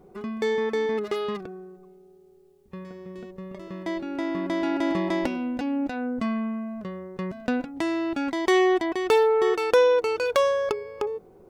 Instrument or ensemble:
acoustic guitar